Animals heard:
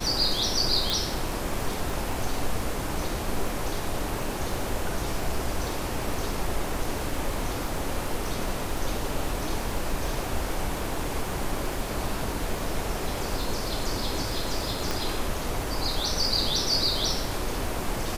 Common Yellowthroat, Least Flycatcher, Ovenbird